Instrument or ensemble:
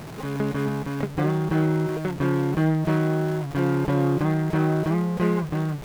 acoustic guitar